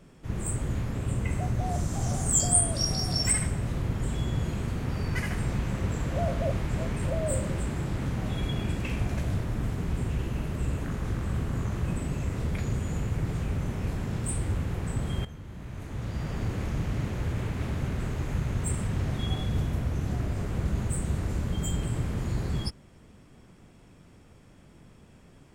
Dominikaaninen tasavalta, linnut, aallot / Dominican Republic, birds in the jungle near the seashore, hollow waves
Eksoottisia lintuja viidakossa lähellä meren rantaa, taustalla kumeaa aaltojen kohinaa.
Paikka/Place: Dominikaaninen tasavalta / Dominican Republic
Aika/Date: 13.03.1996
Finnish-Broadcasting-Company, Yleisradio, Birdsong, Merenranta, Viidakko, Caribbean, Linnut, Karibia, Yle, Soundfx, Sea, Meri, Field-Rrecording, Linnunlaulu, Seashore, Tehosteet